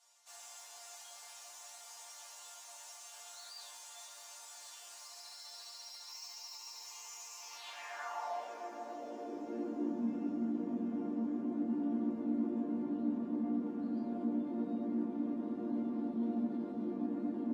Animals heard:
Blackburnian Warbler, Eastern Wood pewee, Ovenbird, Pine Warbler, Red-breasted Nuthatch, Red-eyed Vireo